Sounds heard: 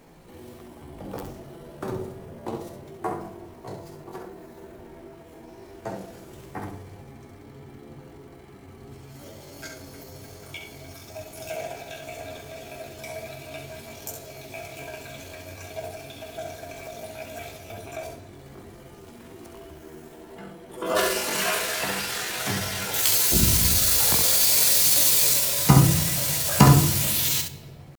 footsteps, light switch, running water, toilet flushing, wardrobe drawer open close